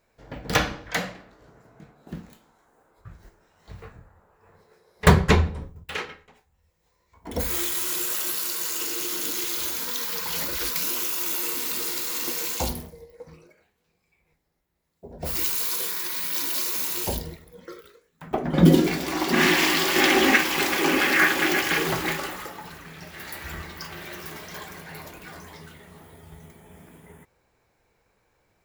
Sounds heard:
door open close, footsteps, running water, toilet flushing